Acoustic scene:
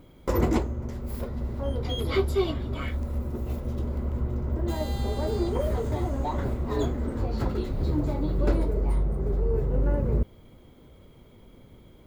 bus